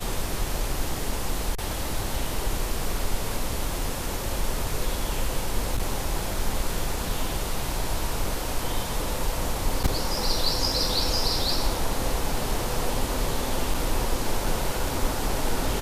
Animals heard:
Common Yellowthroat